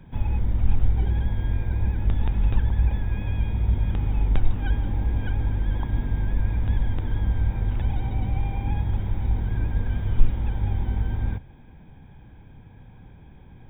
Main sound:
mosquito